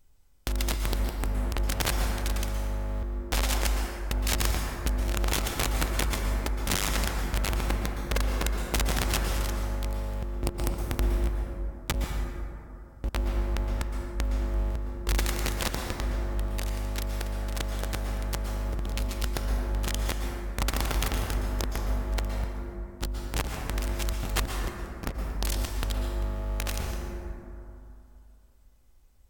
Audio Jack Plug
Fiddling around with an audio jack connector.
Recorded with Zoom H2. Edited with Audacity.
broken, connection, disconnect, electrical, glitch, shock